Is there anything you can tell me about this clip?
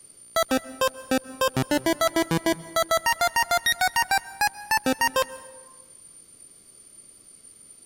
Provided 1 Pattern 2
chiptunes, drumloops, cheap, 8bit, glitch, videogame, gameboy, nanoloop